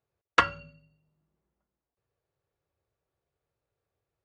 Metallic clang. Created by banging a baking pan with a bass drum mallet of several different materials, then layered.
foley, metal, hit, clang